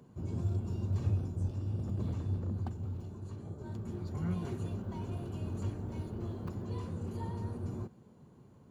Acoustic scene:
car